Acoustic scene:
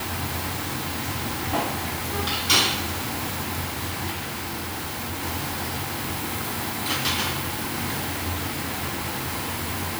restaurant